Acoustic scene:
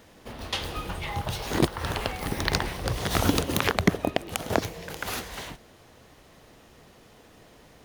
elevator